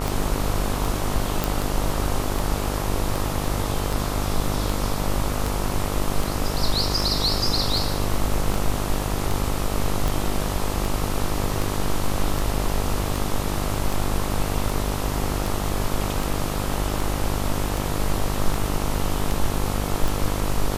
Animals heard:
Common Yellowthroat, Ovenbird